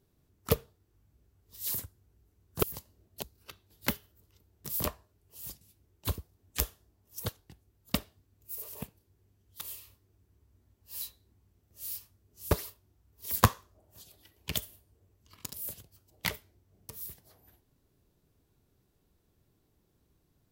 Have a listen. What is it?
Sliding Placing Putting Down Playing Card Cards
Sliding and placing playing cards (paper-based) on a smooth wooden surface.
casino, gambling, game, shuffling